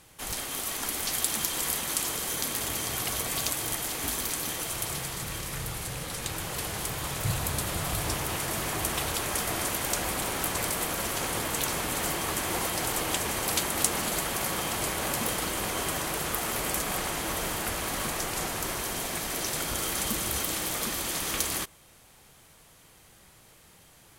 temporale-mix-prova
temporale mix prova, inside the house from different rooms, MS technique with Zoom H2n
temporale, prova, mix